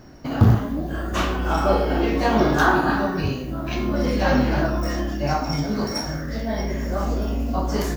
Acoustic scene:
crowded indoor